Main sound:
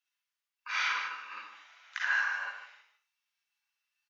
laughter